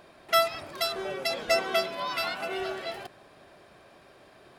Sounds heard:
crowd, human group actions